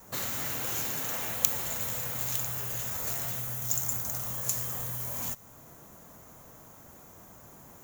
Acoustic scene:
residential area